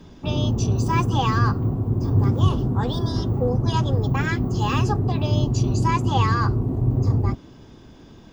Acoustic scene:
car